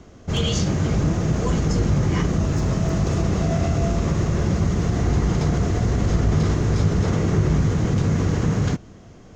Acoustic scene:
subway